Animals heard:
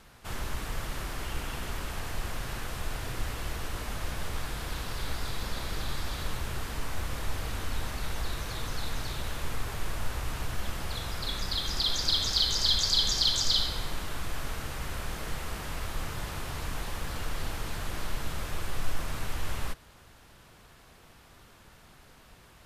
Ovenbird, Red-eyed Vireo